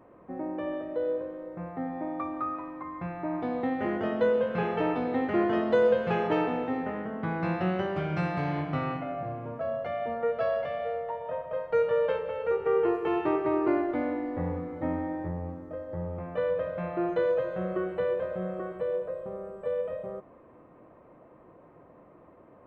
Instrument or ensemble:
solo piano